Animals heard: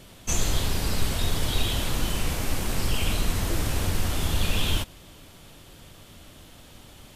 Black-and-white Warbler, Black-throated Blue Warbler, Red-eyed Vireo, Veery